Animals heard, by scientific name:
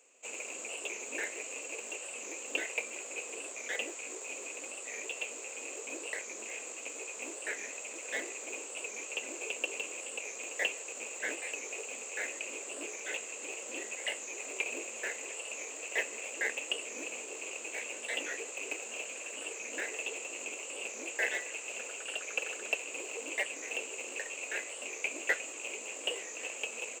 Boana bischoffi, Leptodactylus latrans, Sphaenorhynchus surdus